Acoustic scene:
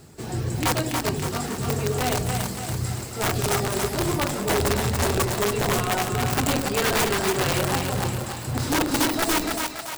cafe